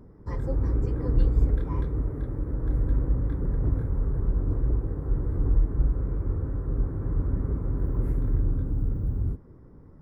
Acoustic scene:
car